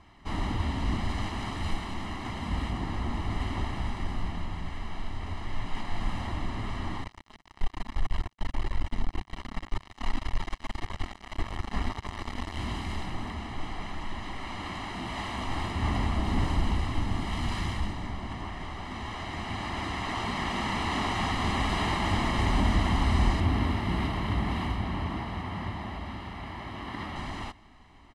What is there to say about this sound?
This excerpt describes the breakwater sound of Gandia (Valencia, Spain).
Recorded with Zoom H4n about 13h40 on 12-11-2014
beach, breakwater, water